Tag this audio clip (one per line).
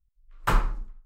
cut
development
field-recording
game
games
gaming
hit
horror
impact
longsword
skallagrim
wood